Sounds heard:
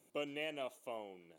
speech, human voice